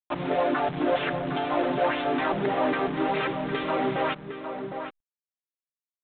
vintage synth 01-01-03 110 bpm
some loop with a vintage synth
synth, vintage, loop